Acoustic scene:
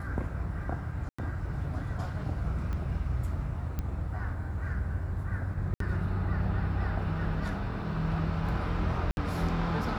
residential area